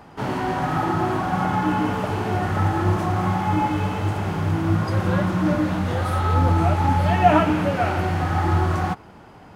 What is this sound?
This is the Taxi Stand outside the Avalon Dance Club in Hollywood, CA. One can hear a mixture of Armenian chattering, traffic driving by, and the reverberant music coming from the inside of the club.